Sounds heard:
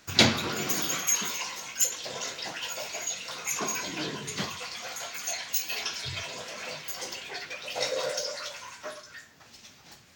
running water